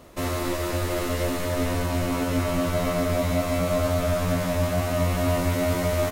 Image Sonification 003
Imagen de 500x300px realizada en Adobe Photoshop CS2, exportada a formato RAW y posteriormente abierta en Audacity donde se han aplicado varios efectos.
audification, effect, experimental, image, reverb, sonification